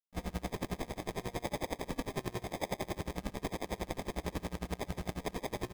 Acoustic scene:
restaurant